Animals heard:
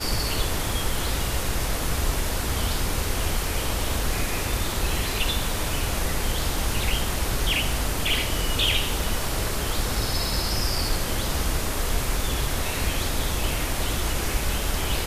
Orange-crowned Warbler, Western Tanager